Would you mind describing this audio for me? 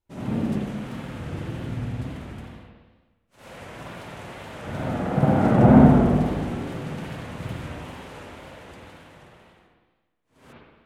Thunder - Rain - Metal Roof
Thunder during rain in July. There are sounds of drops on a metal roof.